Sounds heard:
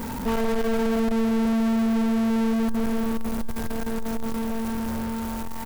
piano, keyboard (musical), musical instrument, music